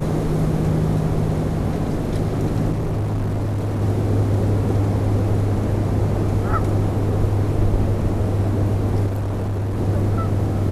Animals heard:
Canada Goose